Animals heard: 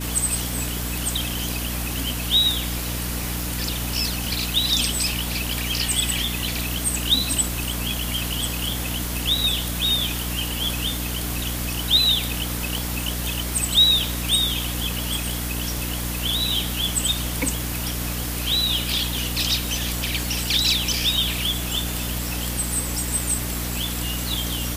Red-backed Scrub-Robin, Yellow-breasted Apalis